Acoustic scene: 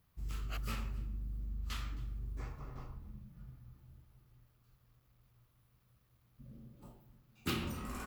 elevator